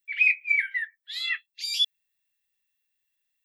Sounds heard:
bird, wild animals, animal